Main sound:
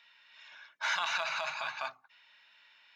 laughter